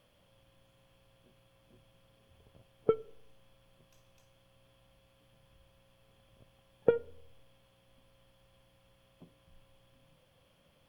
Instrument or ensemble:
electric guitar